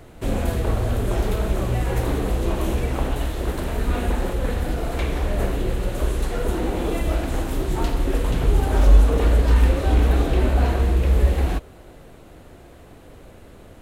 minsk unterfhrung
Standing in a pedestrian underpass. people rushing by.
russia, city, reverb, people, daily-life, field-recording